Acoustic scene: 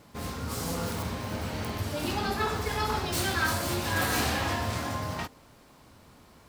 cafe